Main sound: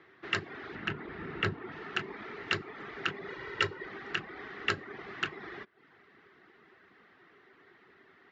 valve